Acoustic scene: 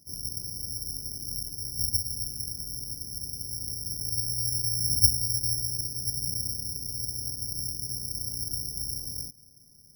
car